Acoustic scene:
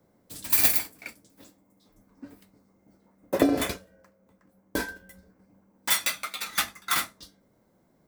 kitchen